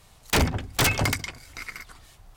Breaking lock
a shovel breaking a metal lock